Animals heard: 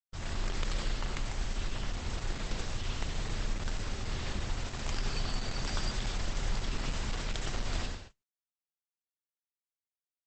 Broad-winged Hawk, Red-eyed Vireo